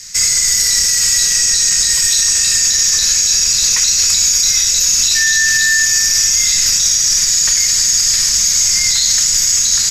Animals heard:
Rufous-fronted Antthrush, Spot-winged Antshrike